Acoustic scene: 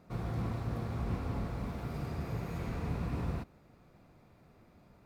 subway